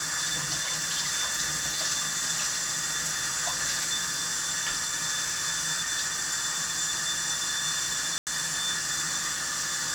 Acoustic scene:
kitchen